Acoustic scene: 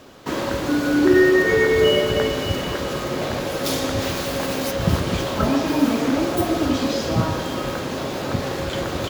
subway station